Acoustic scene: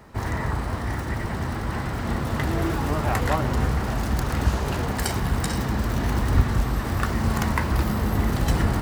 street